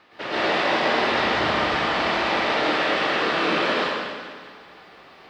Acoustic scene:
park